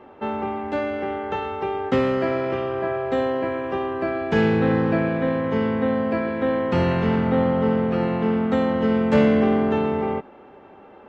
free music for projects - made with vst instruments
strings, trailer, sample, instrumental, radio, background, chord, guitar, clean, send, interlude, stereo, podcast, radioplay, movie, broadcast, instrument, music, pattern, jingle, acoustic, mix, piano, nylon-guitar, intro, loop, sound, melody